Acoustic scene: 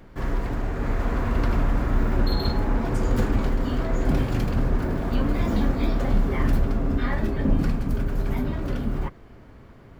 bus